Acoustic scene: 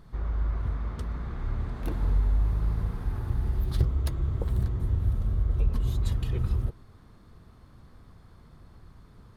car